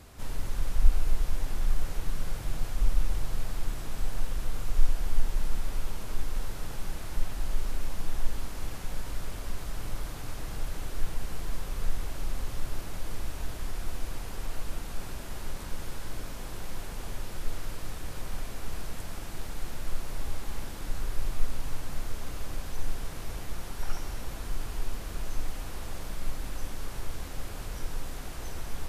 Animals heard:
Red Squirrel